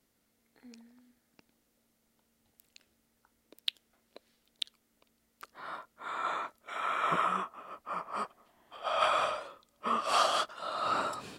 A lot of yawning
A full minute or so of different kinds of yawns
yawns, sleepy, yawning, yawn, bored